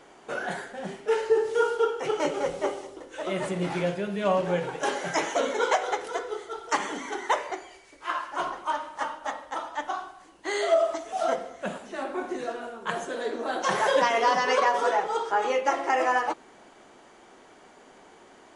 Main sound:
laughter